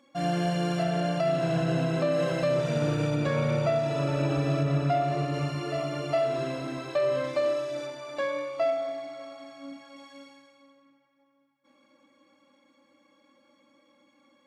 Sytrus with harmony
keyboard, chord